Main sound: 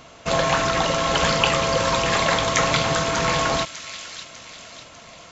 pump